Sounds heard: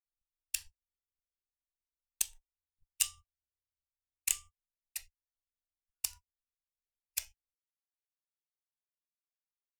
fire